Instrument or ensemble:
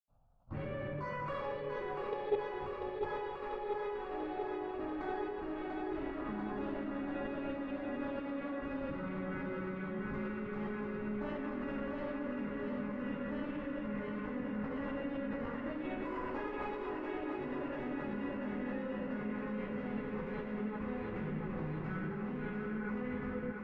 acoustic guitar